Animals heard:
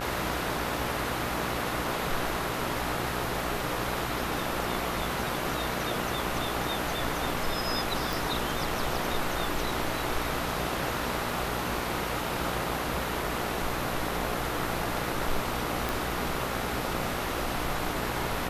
American Pipit, White-crowned Sparrow